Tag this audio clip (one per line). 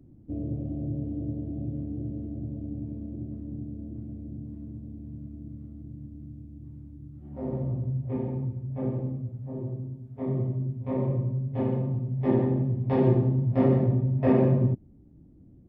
afraid
creepy
fear
fearful
frightful
ghost
haunted
horror
nightmare
scary
sinister
spectre
spooky
terrifying
terror
thrill